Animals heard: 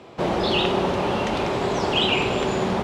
Black-capped Chickadee, Red-eyed Vireo